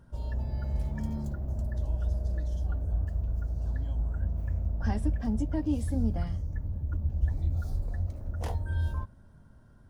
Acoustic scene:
car